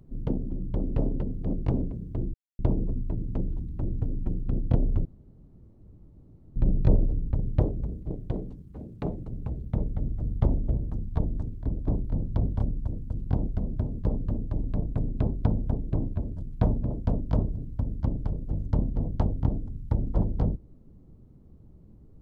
Shaman Hand Frame Drumming 05
Shaman Hand Frame Drum
Studio Recording
Rode NT1000
AKG C1000s
Clock Audio C 009E-RF Boundary Microphone
Reaper DAW
percs, drums, shamanic, shaman, percussion, drum, hand, bodhran, sticks, frame, percussive